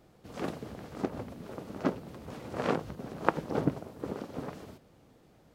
A mono field-recording of cotton sheets drying on a clothesline and flapping in the breeze.. Rode NTG-2 with deadcat > FEL battery pre-amp > Zoom H2 line in.